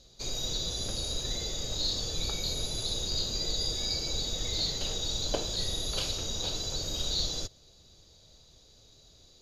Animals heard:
Hauxwell's Thrush